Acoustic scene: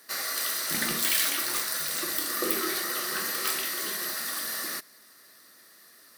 restroom